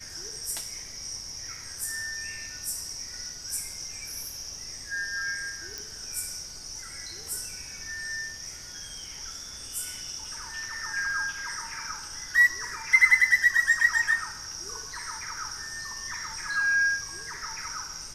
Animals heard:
Amazonian Motmot, Black-faced Antthrush, Black-spotted Bare-eye, Hauxwell's Thrush, Thrush-like Wren, White-throated Toucan